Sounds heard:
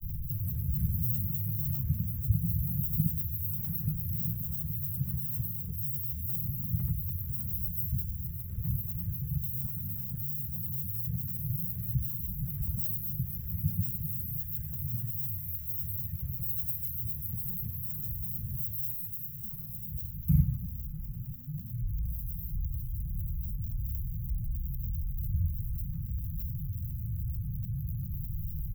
bell ringing, door open close, footsteps, vacuum cleaner